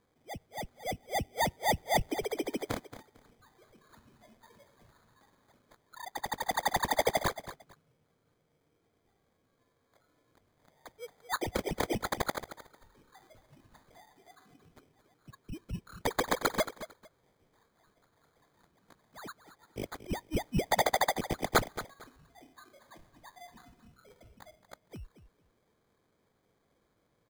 Nightingale song 4
Nightingale singing at dusk April, 25. 2010 in a forest near Cologne. Distant traffic and some jetplane noise. Low frequences filtered. Parabolic shield with Vivanco EM 35 plus preamp, Marantz PMD 671.
bird, bird-song, csalogany, etelansatakieli, field-recording, forest, fulemule, luscinia-megarhynchos, nachtegaal, nachtigall, nature, nightingale, rossignol, rossignol-philomele, rossinyol, rouxinol, ruisenor-comun, slowik-rdzawy, sornattergal, spring, sydlig-nattergal, sydnaktergal, usignolo